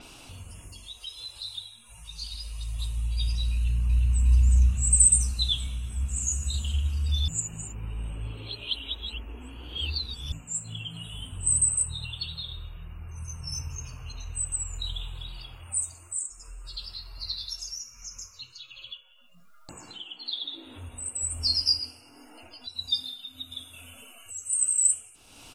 Robin singing, so nice. Had to remove a lot of annoying traffic noise so hopefully the recording is ok.